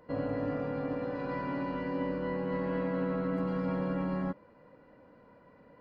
Mysterious Misty Morning
This is a tune I've made out of a short saxophone riff (using Edirol Orchestral VST) which I've pitch shifted and reversed and reverbed and stuff and I think it sounds a bit 80s and very much like background music for some sort of TV program or film with spying or detectives or ghosts or possibly straight horror.
atmosphere, background, cinematic, creepy, dark, drama, dramatic, film, haunted, horror, incidental, interstitial, moody, music, mysterious, noir, scary, sinister, spooky, suspense